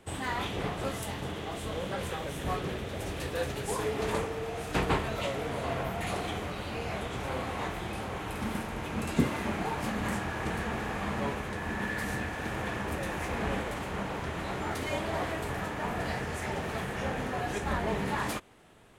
170721 StockholmMetro Aspudden INrideEX F
Inside an underground railway train arriving at the stop Aspudden in Stockholm/Sweden. The recorder is situated in the middle of the car, voices, train noises and the computer-voice announcer can be heard. The train is a fairly new model. At the end of the recording, the doors open and the recorder alights onto the platform.
Recorded with a Zoom H2N. These are the FRONT channels of a 4ch surround recording. Mics set to 90° dispersion.
urban, tunelbahnen, interior, riding, Europe, ambience, underground, surround, traffic, people, Sweden, Stockholm, field-recording, metro